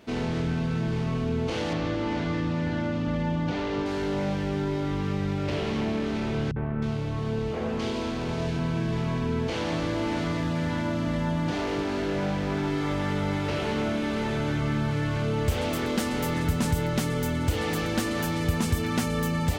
Epic Finale (loop)
cinematic, dynamic, epic, finale, free, game, heroic, loop, music, orchestral, soundtrack, sountracks